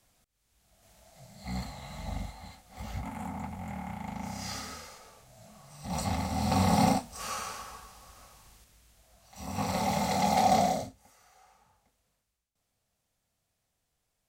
snoring sounds 2
a man who snores so the whole house shakes
bedroom, disturbance, human, man, men-snoring, noise, sleep, sleeping, snore, snoring-sounds